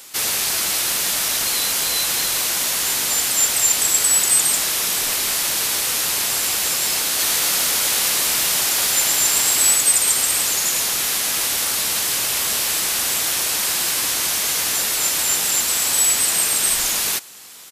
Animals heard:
Golden-crowned Kinglet, Mountain Chickadee